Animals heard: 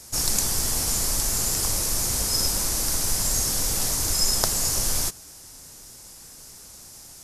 Black-capped Chickadee, Unknown